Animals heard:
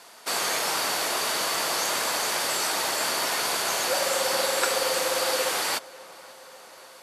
Red-headed Barbet